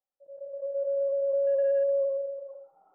A Blue Yeti microphone fed back through a laptop speaker. Microphone held real close to invoke feedback. Sample 3 of 3, low pitch shifted down.